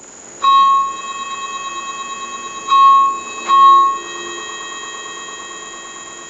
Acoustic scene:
kitchen